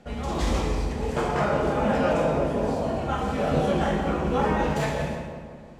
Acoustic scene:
crowded indoor